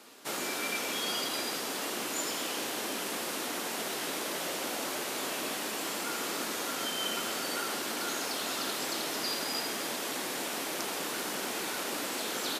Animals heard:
American Crow, Black-throated Green Warbler, Hermit Thrush, Ovenbird